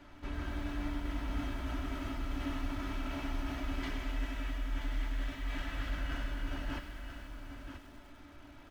Hardware store car-park. (3rd file).
I made this recording in the underground car-park of a big hardware store.
Here, one can hear some cars parking and passing by slowly, people opening and closing car-doors, and some voices.
Recorded in July 2020 with an Olympus LS-P4 (internal microphones, TRESMIC system on).
Fade in/out and high pass filter at 140Hz -6dB/oct applied in audacity.